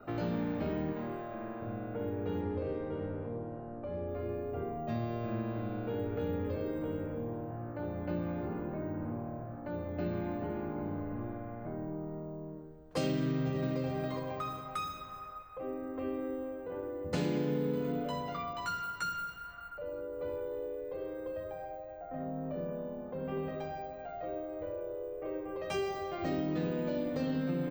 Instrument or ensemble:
solo piano